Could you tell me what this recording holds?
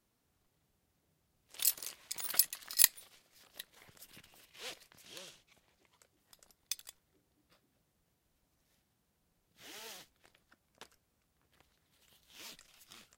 harness handling foley
foley, handling, harness